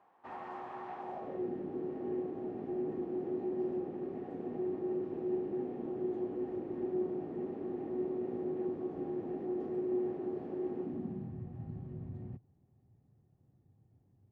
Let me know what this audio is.
At lower volumes this sound (which is the sound of an industrial refrigeration unit) sounds like a distant factor humming away at night; or perhaps even the cabin of a motor car. This sample should be easily loopable.
humming, refrigerator, industry, machine